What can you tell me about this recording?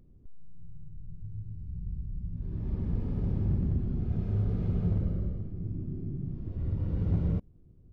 strong wind against frame house
A modification of a file I created as another
user. I crumpled a 2 liter plastic soda bottle
and distorted the sound with various Audacity
effects.
I used delay/decay to change the sound so that
it sounded like high velocity wind against a
wooden dwelling. I also used flange effect to
sweeten the sound.
forceful, gale, nature, stress, wind